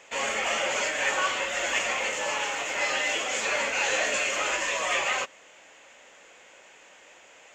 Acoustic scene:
crowded indoor